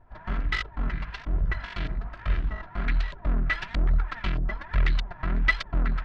Zero Loop 4 - 120bpm
Percussion, Zero, 120bpm, Loop, Distorted